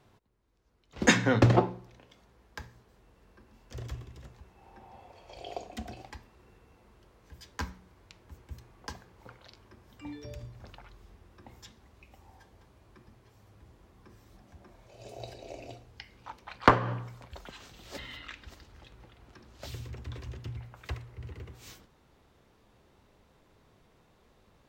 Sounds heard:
keyboard typing, phone ringing